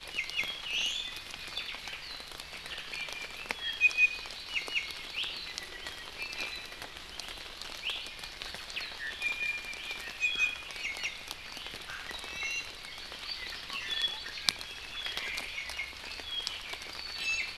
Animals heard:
Apapane, Hawaii Amakihi, Iiwi, Omao